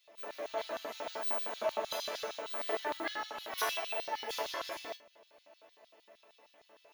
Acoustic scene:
cafe